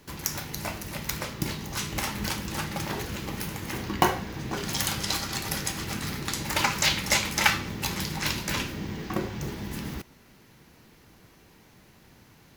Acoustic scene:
restroom